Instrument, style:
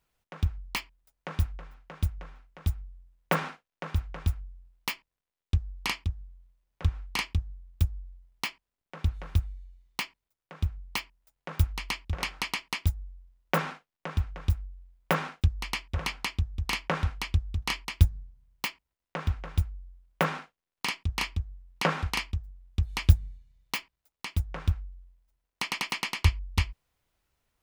drum kit, hiphop